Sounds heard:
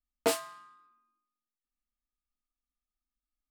snare drum, drum, percussion, musical instrument, music